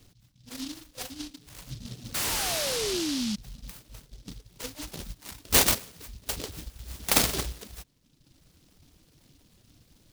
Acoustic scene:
elevator